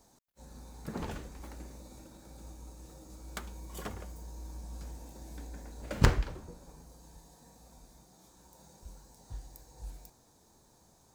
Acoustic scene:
kitchen